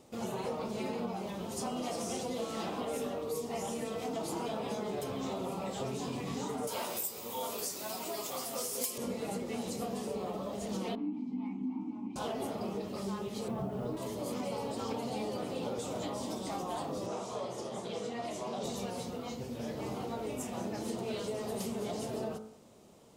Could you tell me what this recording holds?
370973 waweee coffee-shop-ambience remastered
A nice crowded coffee shop (coffee shop sounds only, no music).
I was looking for a DIY solution to loop coffeeshop sounds along with playlists for working at home, and came upon this great recording from waweee:
I've edited the original to normalise it and remove bass distortion (makes it louder, clearer and more crisp). Thanks again for the original.